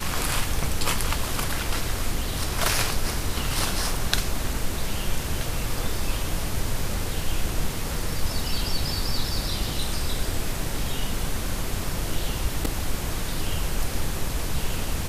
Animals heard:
Ovenbird, Red-eyed Vireo, Yellow-rumped Warbler